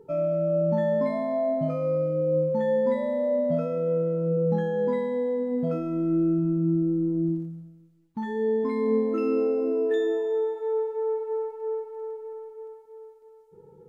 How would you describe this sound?
French Ditty
Short intro/outro tune I created- suitable for melancholic film. Has a French vibe.
jingle, musical